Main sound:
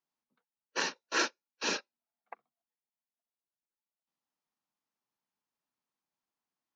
sniff